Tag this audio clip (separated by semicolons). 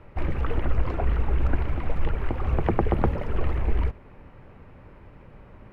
hydrophone-recording; stream; water